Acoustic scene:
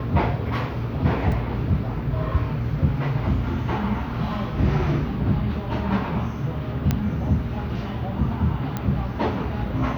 cafe